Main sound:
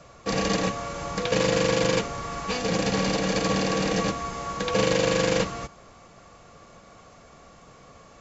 slide rail